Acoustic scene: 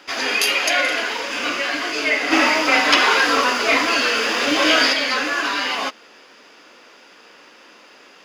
restaurant